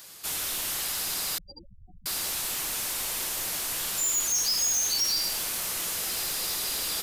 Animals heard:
Brown Creeper, Dark-eyed Junco